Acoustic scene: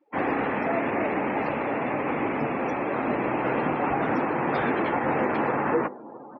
street